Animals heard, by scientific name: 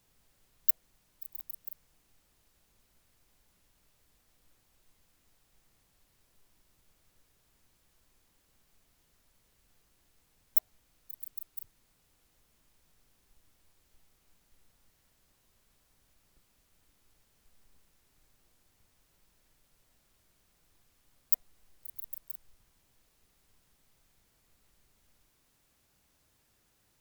Poecilimon antalyaensis